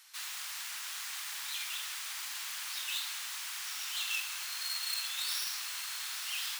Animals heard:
Black-throated Green Warbler, Red-eyed Vireo